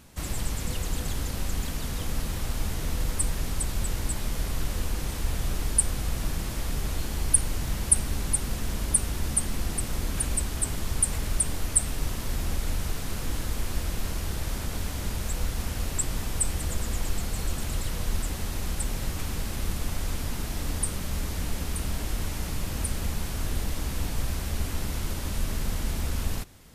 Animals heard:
American Goldfinch, Black-throated Green Warbler, Unknown